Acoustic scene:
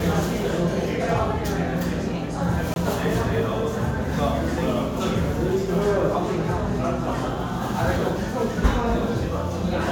restaurant